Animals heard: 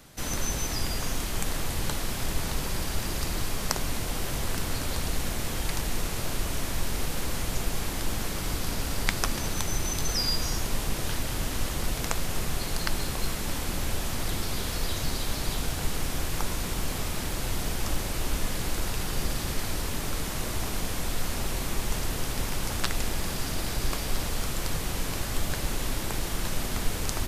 Black-throated Green Warbler, Dark-eyed Junco, Ovenbird, Red Crossbill